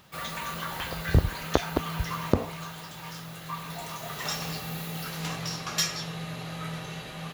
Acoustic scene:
restroom